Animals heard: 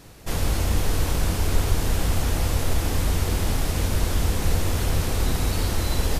Winter Wren